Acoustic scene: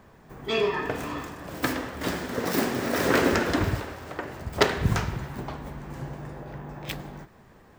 elevator